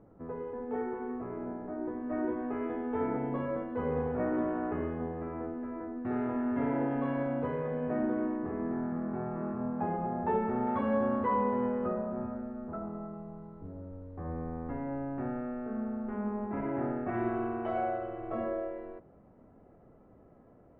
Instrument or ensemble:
solo piano